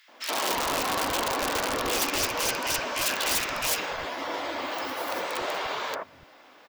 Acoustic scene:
park